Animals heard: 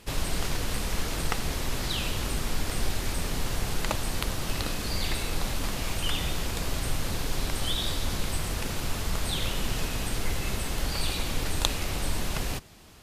Blue-headed Vireo